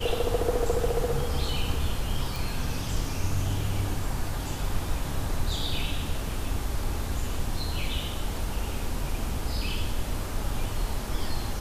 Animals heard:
Black-throated Blue Warbler, Pileated Woodpecker, Red-eyed Vireo